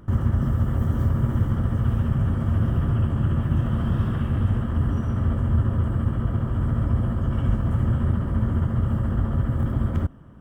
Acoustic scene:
bus